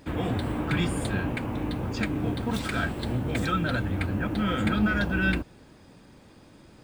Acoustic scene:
car